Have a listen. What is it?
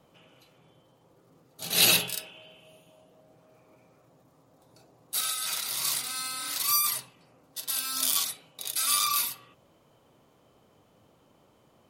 Spring metal grind squeak
Sounds of metal squeaking grinding and a springy noise.
Have a great day!